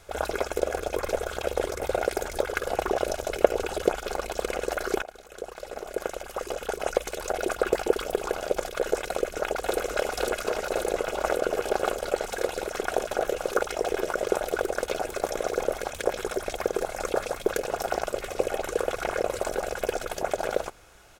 noise of a small stream, recorded near San Martín de Castañeda (Zamora, NW Spain) using a pair of Primo EM172 capsules, FEL Microphone Amplifier BMA2, PCM-M10 recorder